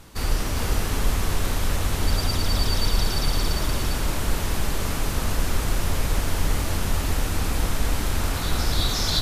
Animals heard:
Black-throated Green Warbler, Dark-eyed Junco, Ovenbird